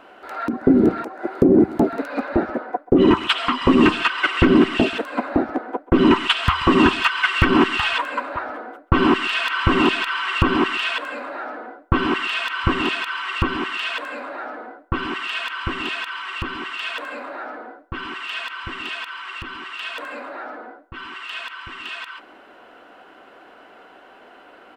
Since I really liked his description I had to pay him an honour by remixing this samples. I cutted up his sample, pitched some parts up and/or down, and mangled it using the really very nice VST plugin AnarchyRhythms.v2. Mastering was done within Wavelab using some EQ and multiband compression from my TC Powercore Firewire. This loop is loop 3 of 9.